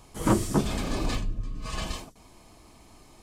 Large containment chamber opening to reveal the sound of molten liquid before closing again. Created for a game built in the IDGA 48 hour game making competition. Original sound sources: water boiling (pitched down and heavily filtered), running (pitched down and heavily filtered) rocks scraping together, bricks and pieces of metal being scraped across concrete. Samples recorded using a pair of Behringer C2's and a Rode NT2g into a PMD660.
game, molten, smelter, liquid